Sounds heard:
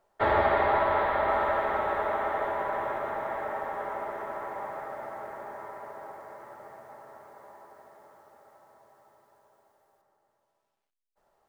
knock, door, domestic sounds and home sounds